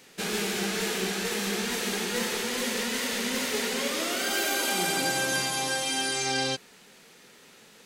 Stinger Build Up
A quick nail biting sound which builds in speed to get anxiety up. Use it wisely.
creepy, scary, horror, tense, stinger